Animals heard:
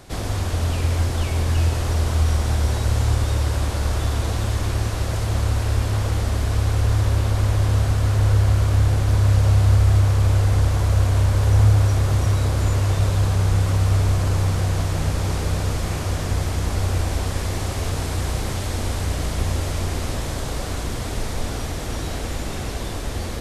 Baltimore Oriole, Song Sparrow